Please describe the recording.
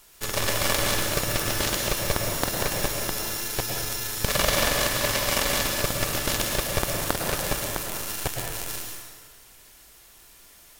Sounds made by an unearthly creature... All sounds were synthesized from scratch.